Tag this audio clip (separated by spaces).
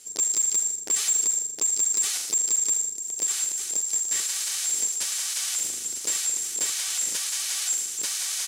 fubar processed